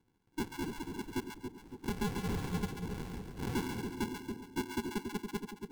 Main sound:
laughter